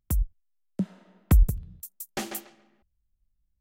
1 bar loop of a beat I'm working on